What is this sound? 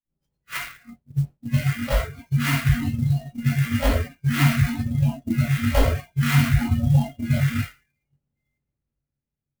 Short industrial/EBM drum loop created in FL 8
drums, ebm, electronic, industrial, loop